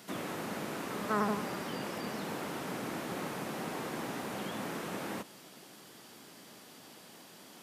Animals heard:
Red-eyed Vireo, Yellow-rumped Warbler